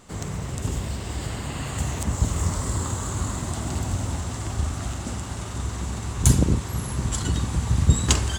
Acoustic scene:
street